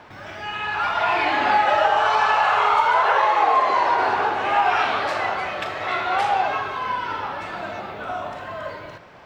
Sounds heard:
cheering, shout, human group actions, human voice